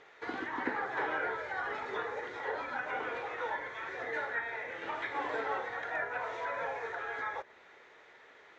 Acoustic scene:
crowded indoor